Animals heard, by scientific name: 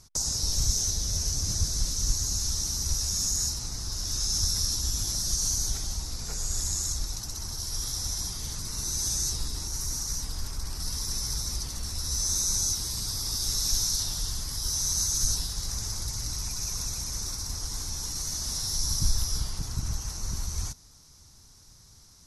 Magicicada cassini